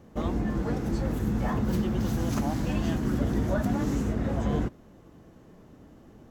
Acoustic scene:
subway